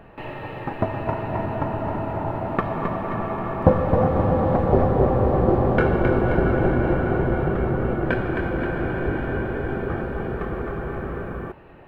Horror CookieMonster count4
A whole ton of reverb and delay on some found-sound recordings.